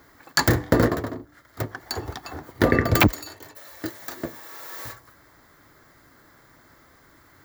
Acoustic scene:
kitchen